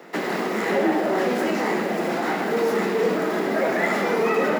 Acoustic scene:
crowded indoor